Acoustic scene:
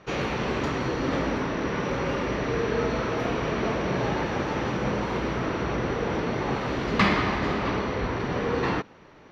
subway station